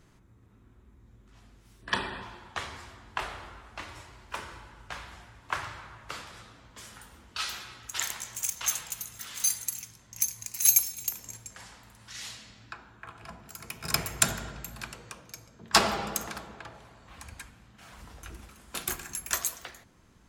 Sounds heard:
door open close, footsteps, keychain